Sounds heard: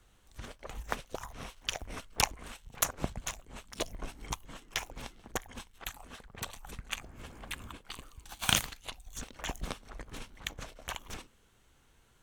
chewing and mastication